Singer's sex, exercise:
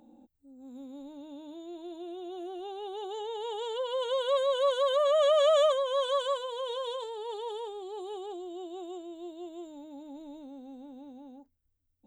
female, scales